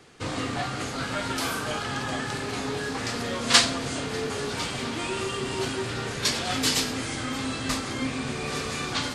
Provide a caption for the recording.
washington insidefoodstand
I stuck the DS-40 in the window of a food concession stand on the National Mall in Washington DC recorded with DS-40 and edited in Wavosaur. They had $4.50 hot dogs... what a joy it is to over pay for food.
road-trip, vacation, summer, travel, washington-dc, field-recording